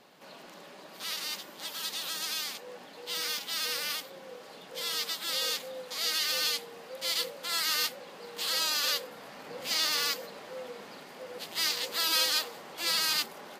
Bumblebee flowers noises
The sound of a bumblebee foraging
rose, insect, Bumblebee, wings, noises, gargen, botanical, foraging, plants, fun, flowers, forage, wing